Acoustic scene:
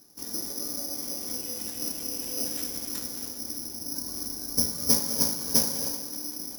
cafe